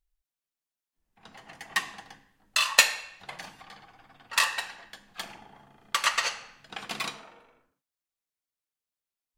Sounds of plates. 5 of them. Strong noise.
Czech, Panska